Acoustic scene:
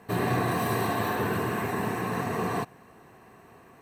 street